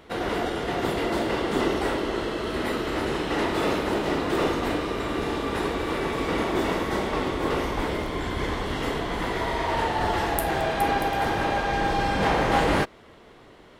NYC ambient subway station and train approach
A short recording from a station of the NYC subway including a singer or busker. The train arrives and the doors open. Zoom H1
train, NYC, field-recording, busker, metro, transport